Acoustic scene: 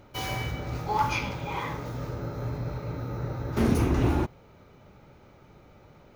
elevator